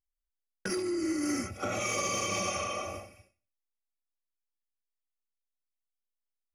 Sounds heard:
breathing, respiratory sounds